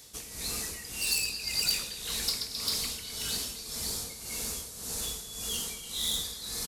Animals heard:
Apapane, Hawaii Amakihi